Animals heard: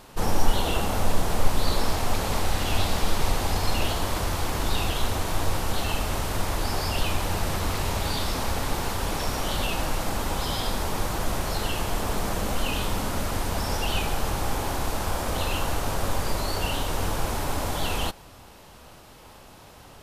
Red-eyed Vireo